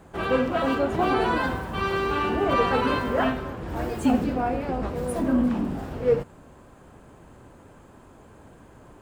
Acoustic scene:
subway station